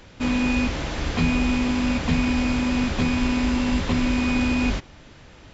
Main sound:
slide rail